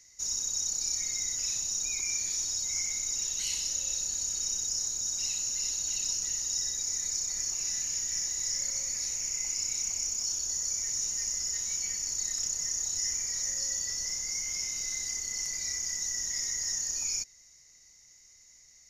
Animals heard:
Goeldi's Antbird, Gray-fronted Dove, Hauxwell's Thrush, Plumbeous Antbird, Rufous-fronted Antthrush